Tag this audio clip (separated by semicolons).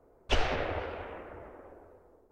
47; AK; bulgaria